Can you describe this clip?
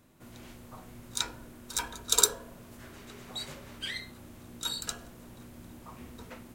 A coincident pair of mics placed next to a cage the mics were Electro Voice RE510 through a Shure FP24 into a Tascam HDP2.
I cannot get the stinking birds to really sing, yet they
do it normally and drive me crazy. Some of them may die today.
electro, canary, coincident, re510, tweet, voice, fp24, chirps, bird